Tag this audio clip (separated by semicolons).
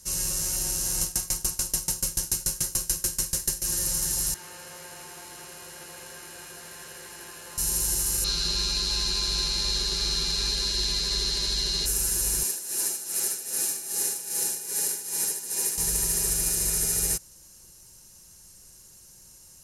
Noise; AmbientPsychedelic